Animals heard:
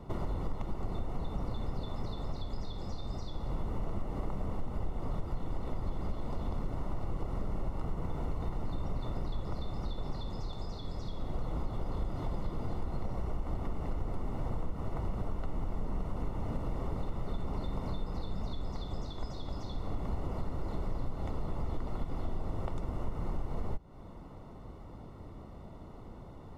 Black-throated Green Warbler, Ovenbird